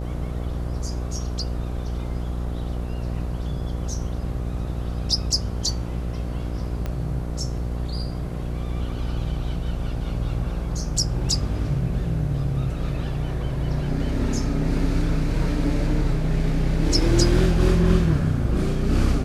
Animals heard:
Rufous-capped Warbler, Tropical Kingbird